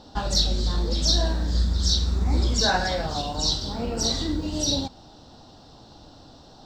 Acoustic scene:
residential area